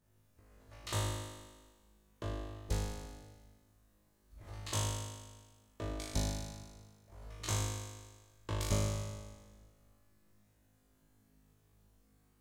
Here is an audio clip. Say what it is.
Multiple takes on opening and closing an oven door.
A pair of Sennheiser ME64s into a Tascam DR40.
close, closing, door, open, opening, oven